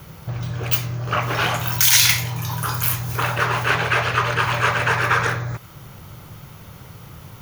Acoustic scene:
restroom